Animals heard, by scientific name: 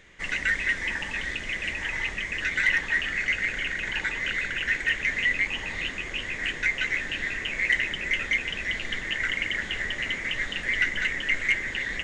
Boana bischoffi, Boana prasina, Elachistocleis bicolor, Scinax perereca, Sphaenorhynchus surdus